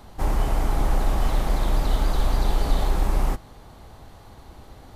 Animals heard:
Ovenbird